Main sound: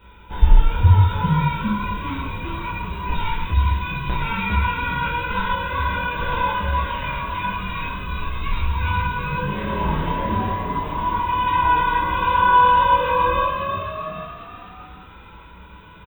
mosquito